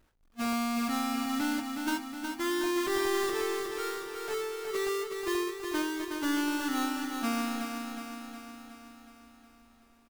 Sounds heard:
wind instrument and woodwind instrument, musical instrument, music